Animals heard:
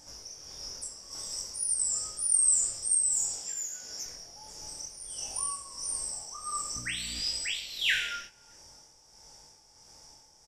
Screaming Piha